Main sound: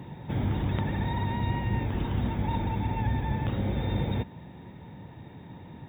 mosquito